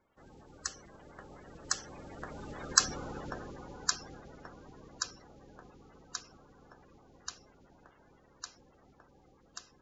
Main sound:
valve